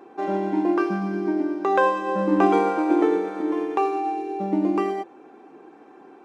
Elf Harp
A chill elf tabern song.
Recorded with my keyboard on LMMS.
harp, elfic, lounge, chill, myth, chilled, heaven, tabern, elf, mythological